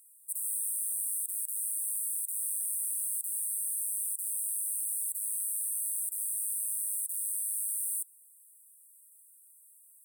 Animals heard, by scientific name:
Neoconocephalus triops